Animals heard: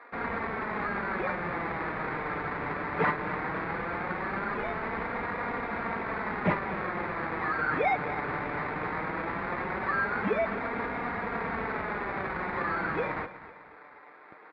Hawaii Amakihi